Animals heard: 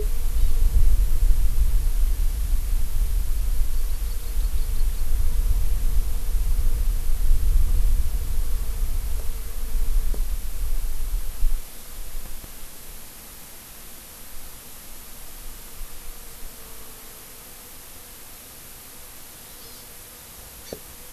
Hawaii Amakihi